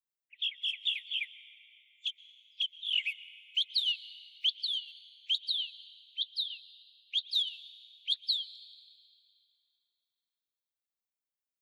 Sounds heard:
bird vocalization and bird call and bird song, bird, wild animals, animal